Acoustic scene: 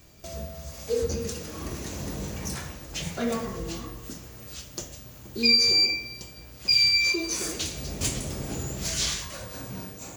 elevator